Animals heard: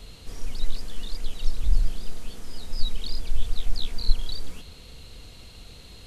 Eurasian Skylark